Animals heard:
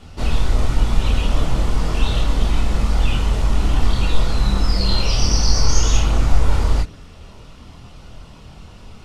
Black-throated Blue Warbler, Red-eyed Vireo